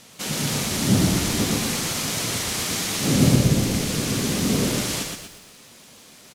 A heavy thunderstorm outside my house. Recorded with an iPod touch.
Rain, Lightning, naturesounds, Thunder, Weather, Hail, Nature, Thunderstorm, Storm, Loud